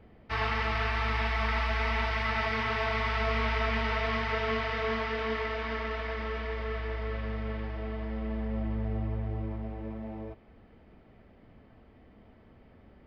Slow Death to Hell
Created with Line6 POD HD500 with ambient drone effects maxed out, Fender Telecaster Black Top, in Studio One 3
Inspired by Color Out of Space (Final Dissention Scene)
Thank you!
horror, tense